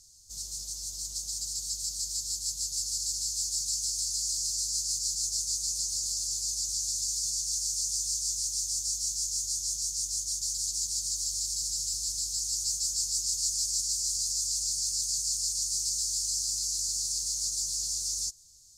Crickets+sea-1
Recorded with Zoom H2N on a vacation on Cyprus.
Beach, Cyprus, Ocean, Sea, Waves, coast, field-recording, people, seaside, shore, water